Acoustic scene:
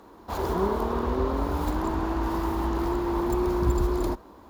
street